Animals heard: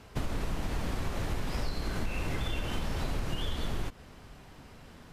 Blue-headed Vireo, Hermit Thrush